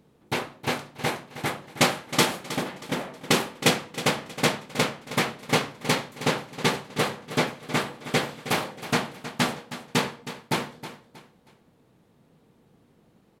Metal Banging
Bang, Crash, Hit, Tools